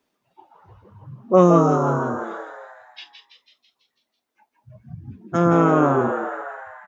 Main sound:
sigh